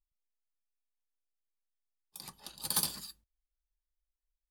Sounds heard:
cutlery and silverware, domestic sounds and home sounds